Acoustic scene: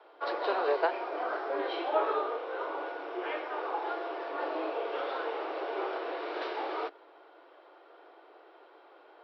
subway station